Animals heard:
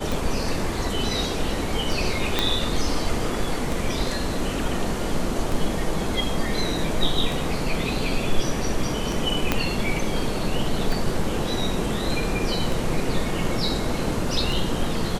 Apapane, Iiwi